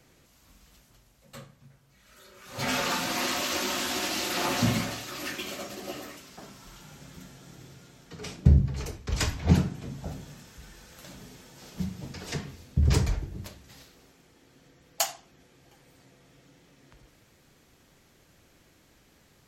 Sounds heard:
door open close, light switch, toilet flushing